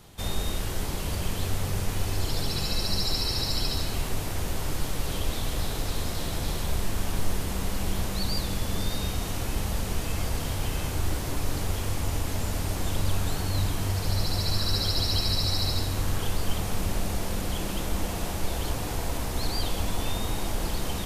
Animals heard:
Blackburnian Warbler, Eastern Wood pewee, Ovenbird, Pine Warbler, Red-breasted Nuthatch, Red-eyed Vireo